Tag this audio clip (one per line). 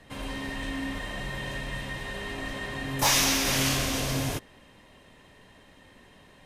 station
railroad
departing
cambridge
train